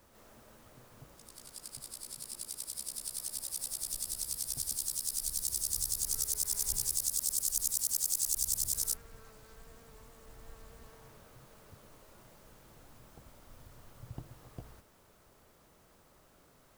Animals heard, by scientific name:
Chorthippus binotatus